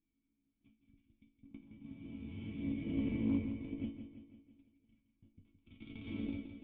uña en tela dura 2
close-up, scratch, tela